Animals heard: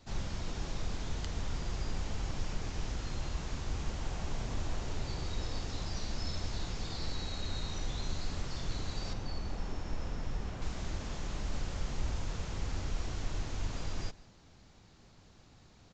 Black-throated Green Warbler, Ovenbird, Winter Wren